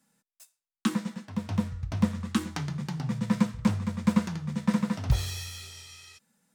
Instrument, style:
drum kit, hiphop